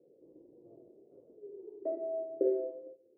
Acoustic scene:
elevator